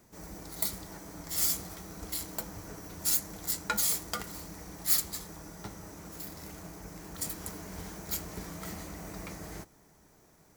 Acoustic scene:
kitchen